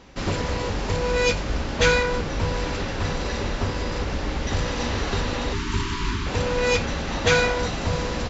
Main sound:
slide rail